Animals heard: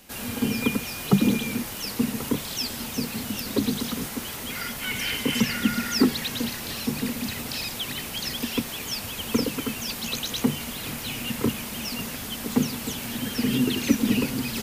Rattling Cisticola